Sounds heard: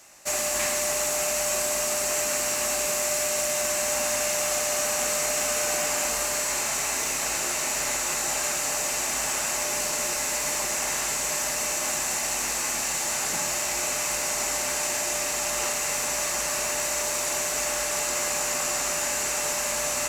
vacuum cleaner